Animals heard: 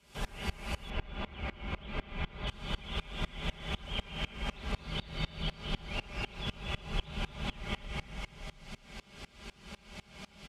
American Robin, Hermit Warbler